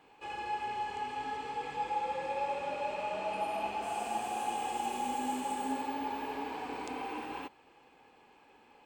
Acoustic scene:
subway station